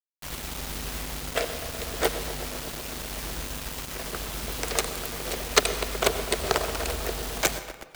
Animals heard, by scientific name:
Rhacocleis poneli